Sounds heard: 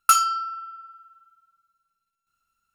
bell